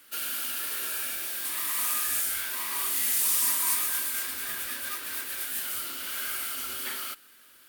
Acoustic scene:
restroom